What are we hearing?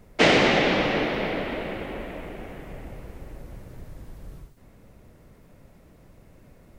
Impulse Response Church
Impulse response recorded from a bursting balloon in the St. Carolus Church in Vienna/Austria (Karlskirche). Measured reverberation time (RT60) is 5.0 seconds average. Recorded with a measurement microphone K4 by Arnold Esper on the ground level of the church, 8 meters distance from the source. For measurement and analysis purpose, can be used as convoltion reverb also.